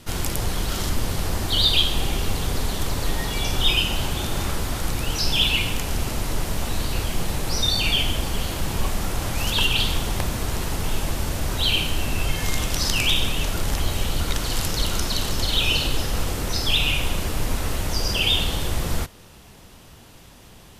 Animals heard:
Ovenbird, Red-eyed Vireo, Wood Thrush